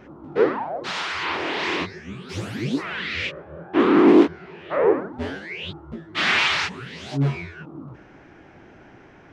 Space swirls
Disquieting, swirly sounds from a far-off galaxy. Sample originally generated using a Clavia Nord Modular and then processed with software.